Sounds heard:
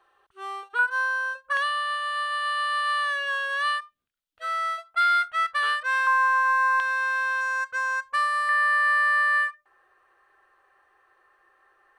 harmonica, musical instrument, music